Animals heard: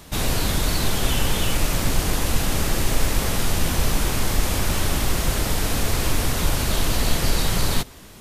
Ovenbird, Veery